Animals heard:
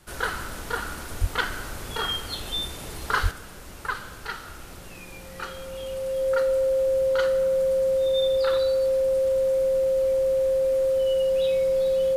Common Raven, Hermit Thrush